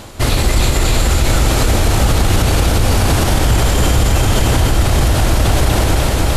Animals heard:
Black-capped Chickadee, Northern Cardinal